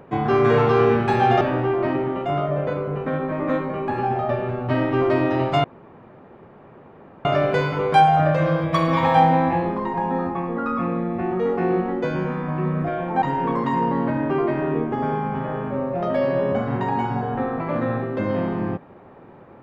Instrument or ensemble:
solo piano